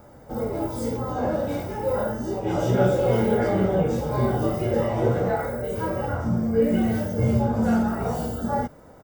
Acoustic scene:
crowded indoor